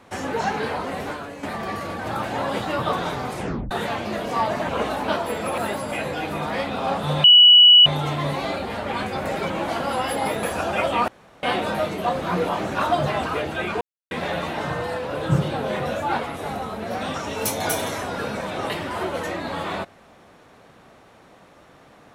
Ambiance - Restaurant, Chinese Wedding 2
Chinese wedding dinner at a restaurant.
Recorded on a Zoom H4n recorder.
ambiance, ambient, asian, chinese, dinner, field-recording, party, restaurant, wedding